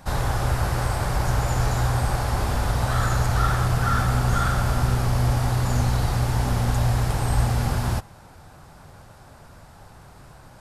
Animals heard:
American Crow